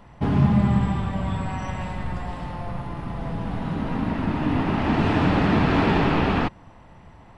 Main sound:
truck